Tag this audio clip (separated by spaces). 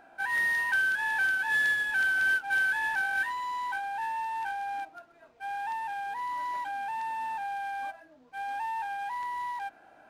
whistle tin